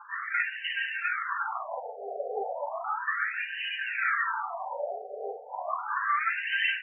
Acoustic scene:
restaurant